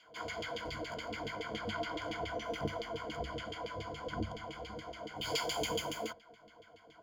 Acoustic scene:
residential area